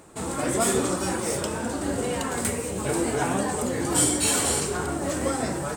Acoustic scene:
restaurant